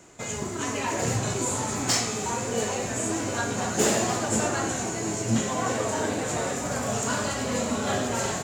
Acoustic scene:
cafe